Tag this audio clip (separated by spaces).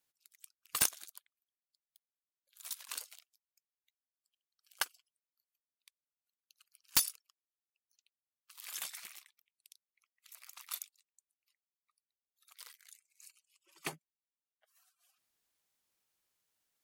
clicks foley mono plastic taps